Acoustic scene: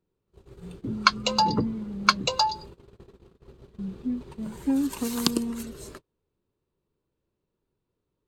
car